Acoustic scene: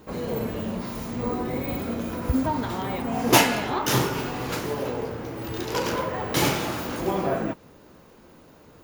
cafe